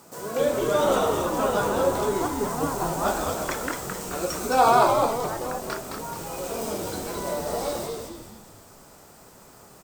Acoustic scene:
restaurant